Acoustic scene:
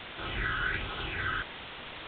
restroom